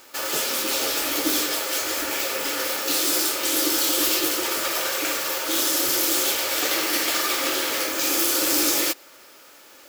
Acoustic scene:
restroom